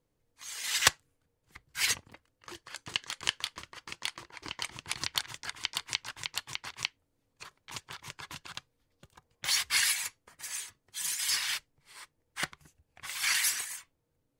Metal Tool Clamp Sliding
Operating a sliding metal clamp.
slide, clamp, tools, industrial, mechanical, metal, tool, clamps, slides